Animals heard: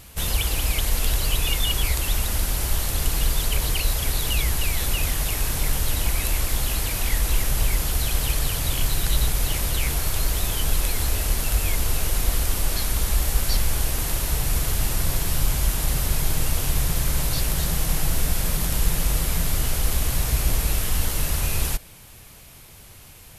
Eurasian Skylark, Hawaii Amakihi